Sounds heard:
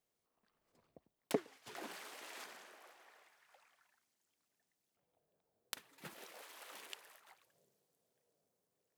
splash and splatter, liquid